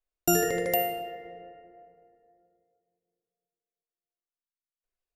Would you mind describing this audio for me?
Game - UI - Upgrade Sound
UI, Upgrade